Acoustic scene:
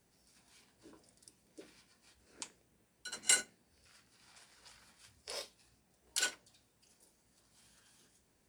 kitchen